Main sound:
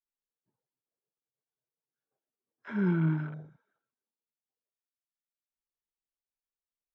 sigh